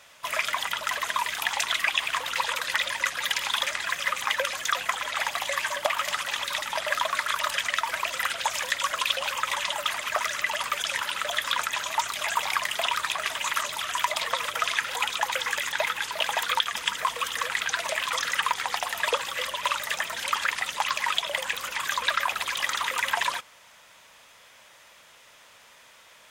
babble brook
A lovely walk through the woods behind Kennack Beach in Cornwall, following the stream, down to the beach, i stopped, in amongst the trees, to record it...
recorded on my Nikon D32oo camera using external Sony stereo mini microphone..